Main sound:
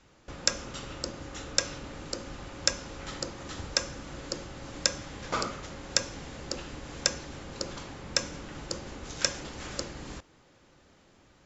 valve